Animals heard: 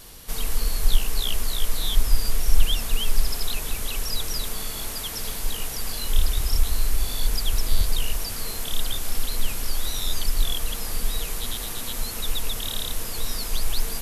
Eurasian Skylark, Hawaii Amakihi